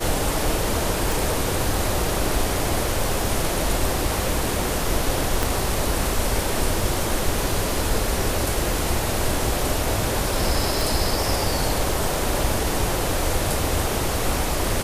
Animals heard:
Orange-crowned Warbler